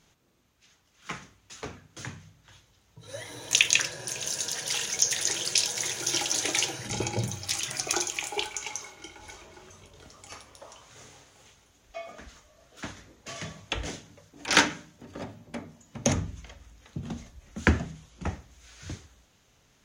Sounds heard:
door open close, footsteps, light switch, running water